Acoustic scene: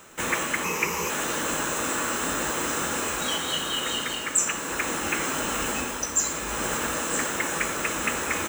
park